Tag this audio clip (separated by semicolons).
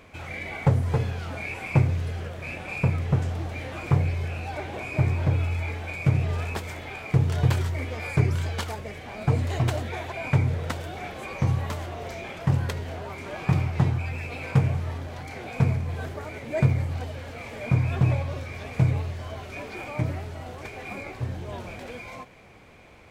phography; shinto; ritual; japanese; recording; field